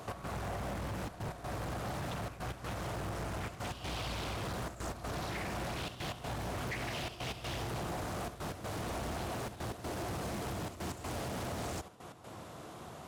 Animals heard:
European Starling, Red-winged Blackbird